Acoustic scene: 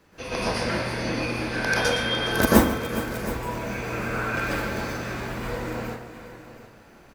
subway station